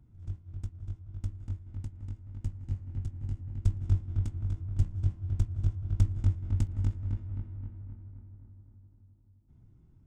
up in space, echomania